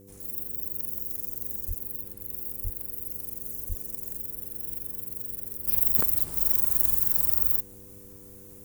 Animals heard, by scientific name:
Chorthippus biguttulus